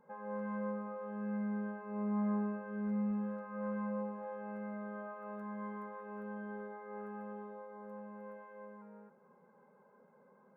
1.This sample is part of the "Padrones" sample pack. 2 minutes of pure ambient droning soundscape. This padrone is a bit more drone like than the other ones. Slow evolving melodies.